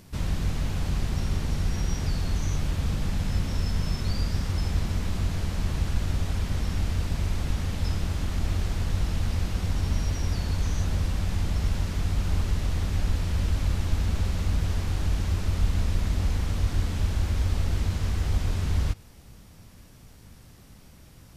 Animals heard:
Black-throated Green Warbler, Red Squirrel